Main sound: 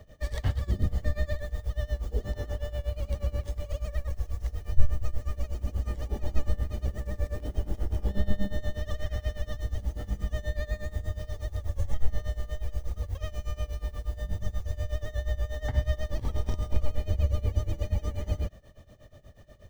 mosquito